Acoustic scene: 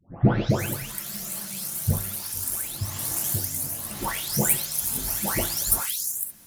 kitchen